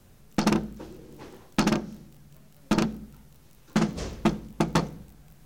Zhe Coon Clang
Once upon a time one person invented a way of creating noise by lifting his tool up in the air and than letting it fall on too a wooden board. What you are about to hear is the product of this revolutionary invention.
bumping, clang, coon, hit, tools, wood, zhe